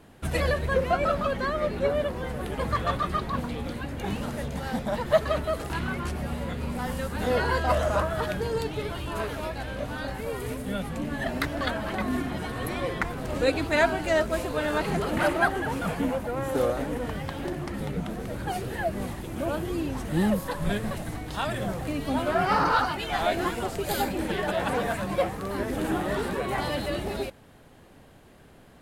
gratiferia quinta normal sab 23 jul 06
cl, trade, gratiferia, people, market, outdoor, normal, festival, field, fair, park, quinta